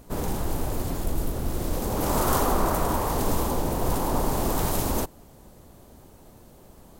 wind medium blustery whips through grass stalks
blustery, grass, medium, stalks, through, whips, wind